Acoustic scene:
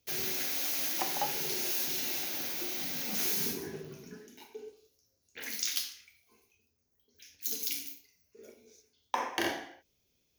restroom